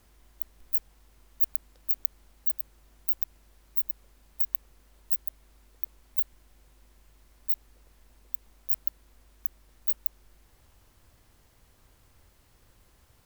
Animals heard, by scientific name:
Phaneroptera falcata